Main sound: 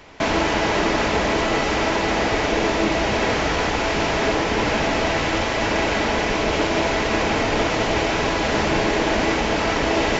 fan